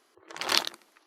Shake, Pepples, Fill Roll
Foley for a bug scurrying along rocks in a glass tank. Filling in the empty background with light shuffling pebble sounds.
Made by shaking a plastic jar of almonds.
toss, sound, nuts, falling, Foley, sift, terrarium, dice, creature, shake, shuffle, bug, pebbles, rocks, jar, scurry